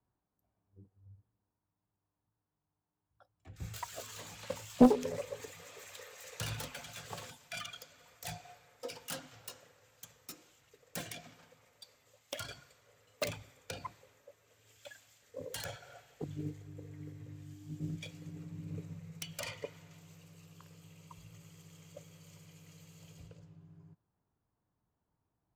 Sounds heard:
cutlery dishes, microwave, running water